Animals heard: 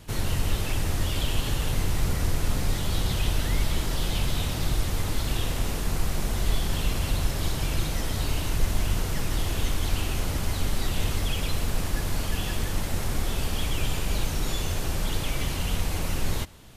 Brown Creeper, Ovenbird, Red-eyed Vireo